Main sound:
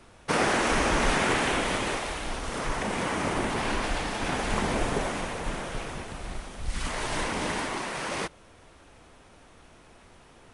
waves